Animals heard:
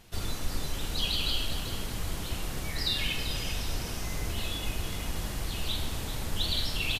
Hermit Thrush, Red-eyed Vireo, Wood Thrush